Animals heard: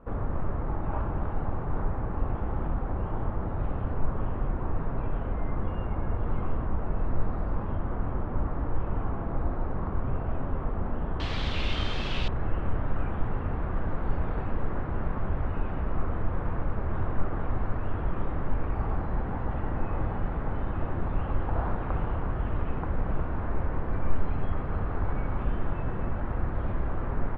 Black-throated Blue Warbler, Hermit Thrush, Red-eyed Vireo, Scarlet Tanager